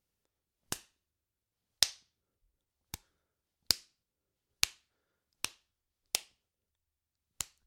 Open-handed slap onto face. Multiple versions.